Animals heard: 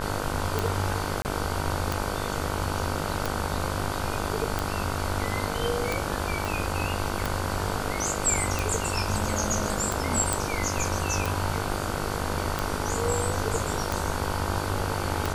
Andean Motmot, Chestnut-capped Brushfinch, White-tipped Dove